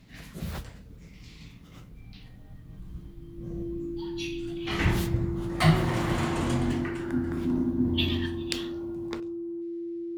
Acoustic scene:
elevator